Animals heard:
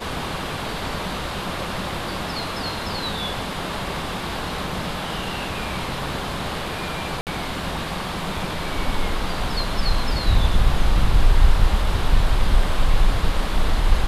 Cabanis's Ground-Sparrow